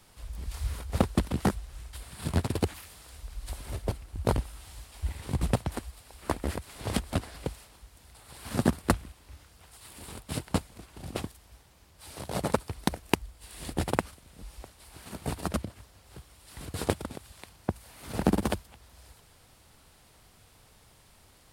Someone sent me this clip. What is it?
footsteps in snow 1
snow, steps